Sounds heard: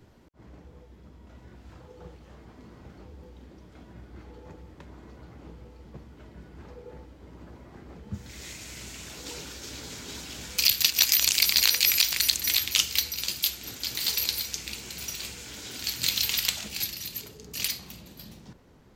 keychain, running water